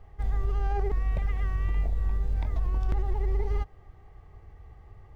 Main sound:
mosquito